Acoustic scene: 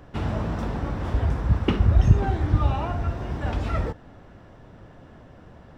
residential area